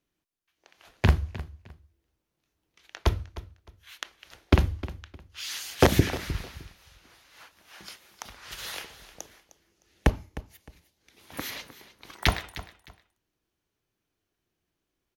Breaking a door or dropping books
Drooping books on the floor for impact sound effects.
dropping, a, books, hitting, Breaking, door, drop